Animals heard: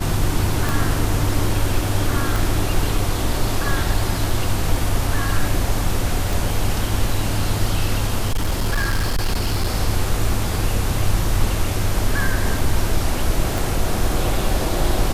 American Crow, Pine Warbler